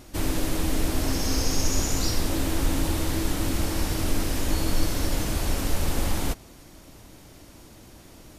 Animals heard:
Black-throated Green Warbler, Northern Parula